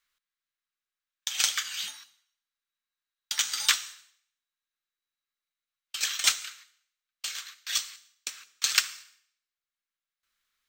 Kitchen Items
Recorded in the kitchen, filtred in Ableton Live 9.
I used gate, eq, compressor (3 times), reverb, erosion and chorus.
As I think, it'll be cool to use with another snare sound.
The recording made on iPhone 5s.
it's interesting to know how you used the sound.